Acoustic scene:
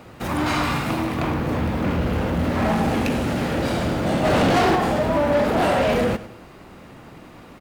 restaurant